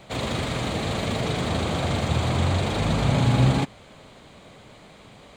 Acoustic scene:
street